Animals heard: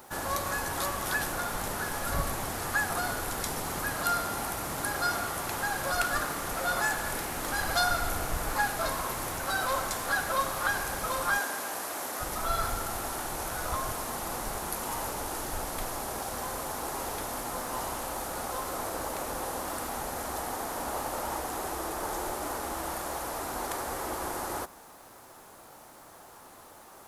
Canada Goose